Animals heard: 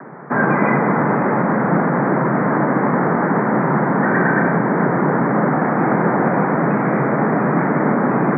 American Robin, Black-throated Blue Warbler, Red-eyed Vireo, Wood Thrush